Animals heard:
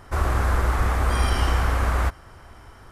Blue Jay, unidentified bird